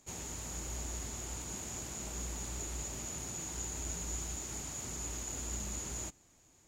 The sounds of crickets and the wind blowing through the jungle at night on Mexico's Yucatan Peninsula.Recorded on January 5, 2015 at 11:03 p.m. with a temperature of 75-degrees Fahrenheit.